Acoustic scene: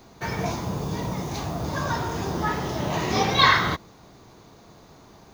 residential area